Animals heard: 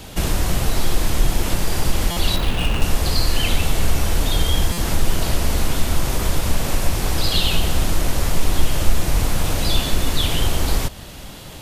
Red-eyed Vireo